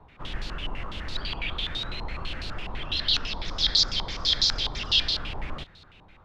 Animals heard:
Eastern Wood pewee, Ovenbird, Red-eyed Vireo